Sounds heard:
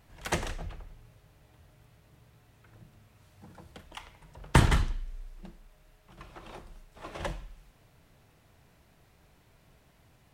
window open close